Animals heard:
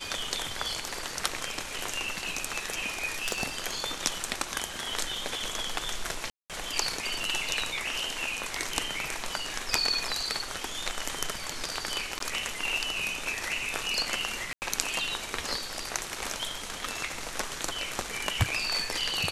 Red-billed Leiothrix, Warbling White-eye